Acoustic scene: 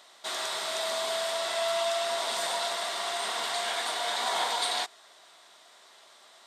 subway